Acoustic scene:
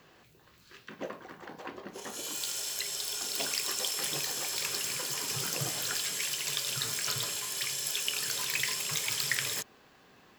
restroom